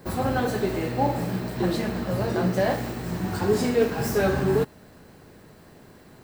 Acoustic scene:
cafe